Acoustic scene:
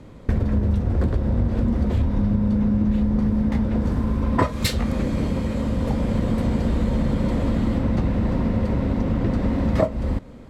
bus